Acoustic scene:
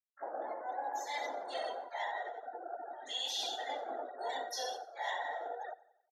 subway